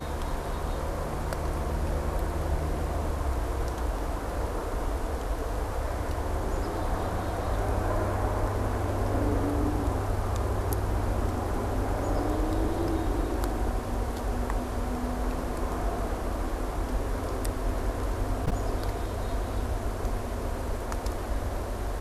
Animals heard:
Black-capped Chickadee